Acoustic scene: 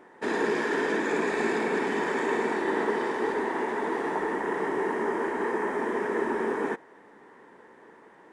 street